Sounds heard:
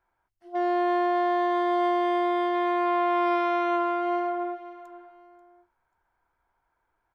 wind instrument and woodwind instrument, musical instrument, music